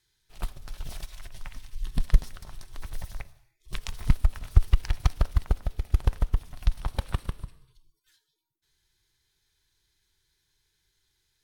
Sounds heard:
bird, wild animals, animal